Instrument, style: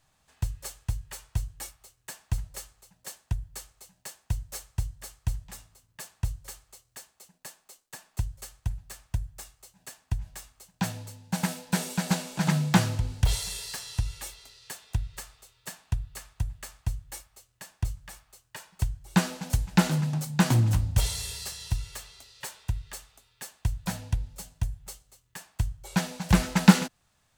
drum kit, neworleans